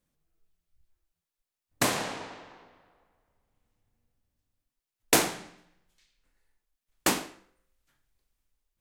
Balloons popping
Me popping balloon in different indoor ambiences. From most to least reverberation tine. a)Huge university's classroom RT=5sec b) Stairway RT=4sec c) Medium Hallway RT=2.5sec d) Living room RT=1sec e)Bedroom RT=0.5sec f)Bathroom RT=0.4sec g)Car RT=0.15sec
balloon, balloons, effect, gunshot, impulse, indoor, popping, response, sfx, shot